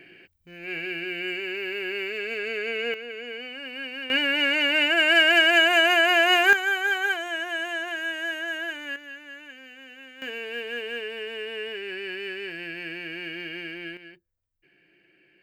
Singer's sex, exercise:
male, scales